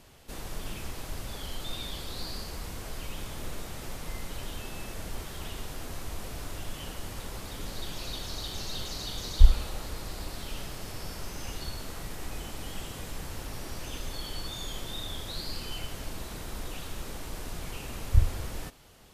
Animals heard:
Black-throated Blue Warbler, Black-throated Green Warbler, Hermit Thrush, Ovenbird, Red-eyed Vireo